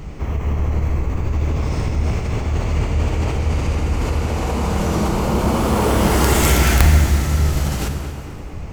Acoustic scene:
street